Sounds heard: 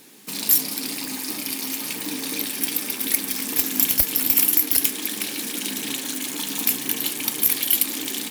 keychain, running water